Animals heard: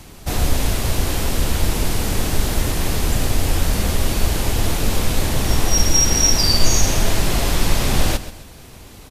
Black-throated Green Warbler